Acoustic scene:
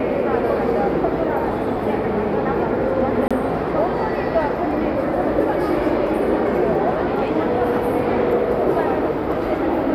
crowded indoor